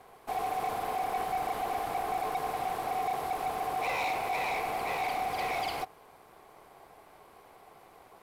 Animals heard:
American Crow, Ovenbird